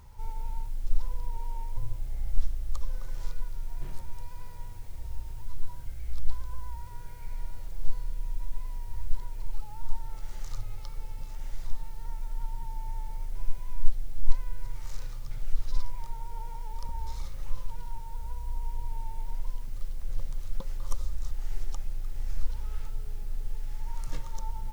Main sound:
mosquito